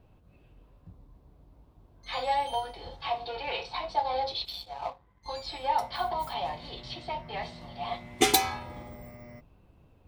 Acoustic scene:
kitchen